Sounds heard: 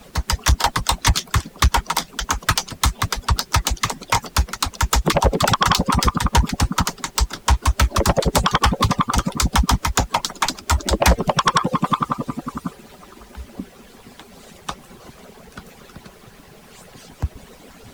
keyboard typing, phone ringing